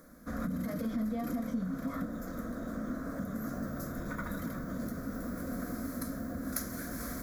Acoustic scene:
bus